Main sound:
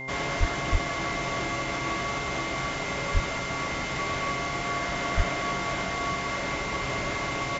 fan